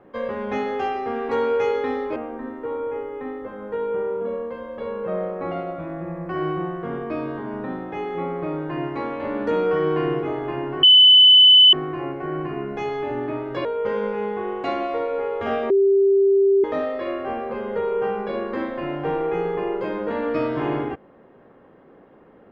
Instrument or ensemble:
solo piano